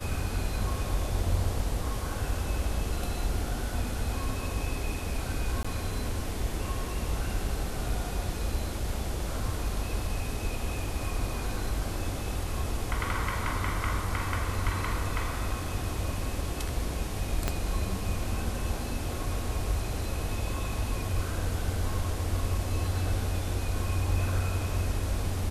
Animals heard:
Yellow-bellied Sapsucker